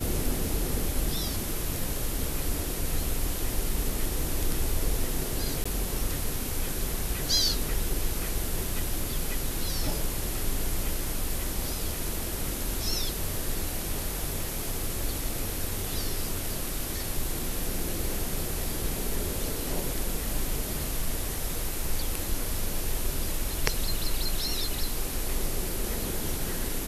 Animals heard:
Hawaii Amakihi